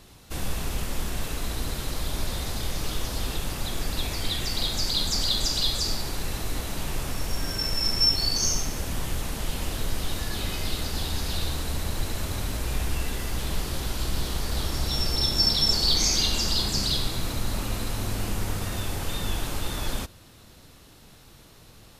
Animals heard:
Black-throated Green Warbler, Blue Jay, Ovenbird, Pine Warbler